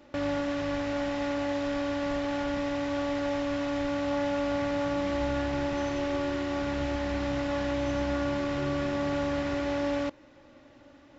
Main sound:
fan